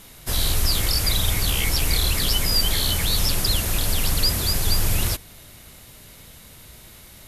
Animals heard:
Eurasian Skylark